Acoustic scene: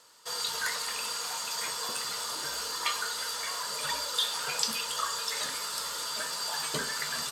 restroom